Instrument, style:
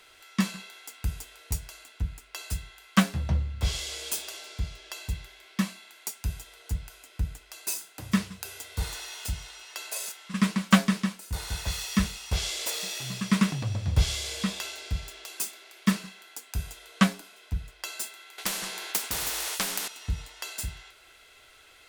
drum kit, rock